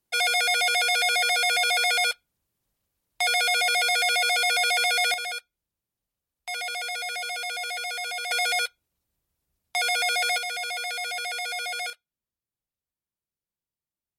FX LuMu cellphone ringtone Huawei Y6 fx business T03
Cellphone ringtone
Model: Huawei Y6
Recorded in studio with Sennheiser MKH416 through Sound Devices 722
Check out the whole pack!